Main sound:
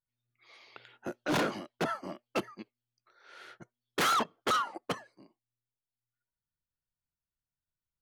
cough